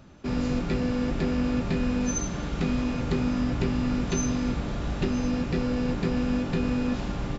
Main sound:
slide rail